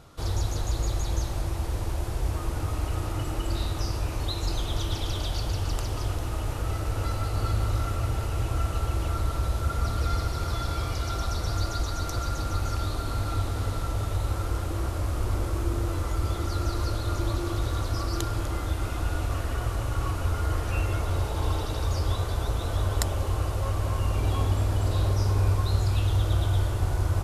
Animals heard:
American Goldfinch, Canada Goose, Song Sparrow, Swamp Sparrow